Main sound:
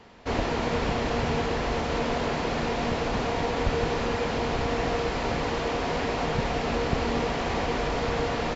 fan